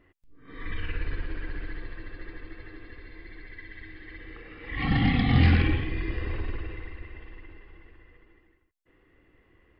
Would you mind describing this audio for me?
Beast Roar lvl3
Monster, beast, demon, growl, lion, roar, voice